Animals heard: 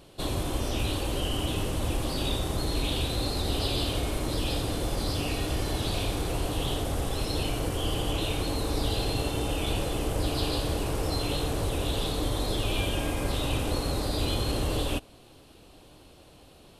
Eastern Wood-Pewee, Red-eyed Vireo, Veery